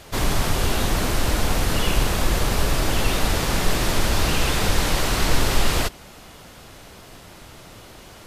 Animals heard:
Red-eyed Vireo